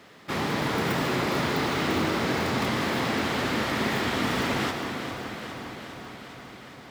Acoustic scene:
street